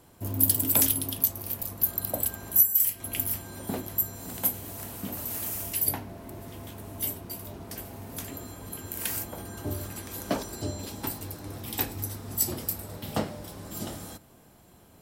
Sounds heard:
footsteps, keychain, microwave, phone ringing